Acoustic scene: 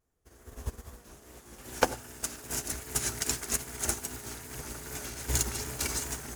kitchen